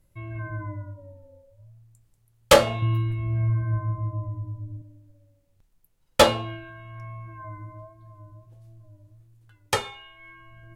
Bell Water Doppler
Hit a pot and put it in water, tone is shifting
ping, swipe, bong, bell-set, water, impact, bell-tone, tone, shift, hit, dong, bell, ding, ring, doppler